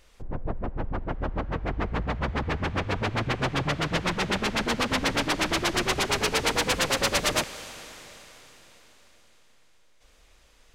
Helicopter sound made using LFO on VST synth
helicopter, LFO